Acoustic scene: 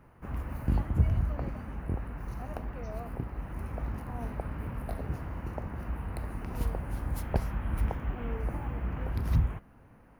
residential area